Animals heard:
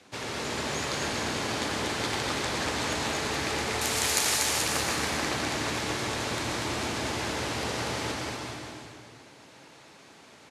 Black-capped Chickadee